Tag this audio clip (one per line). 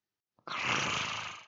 Animal
Dog
Growl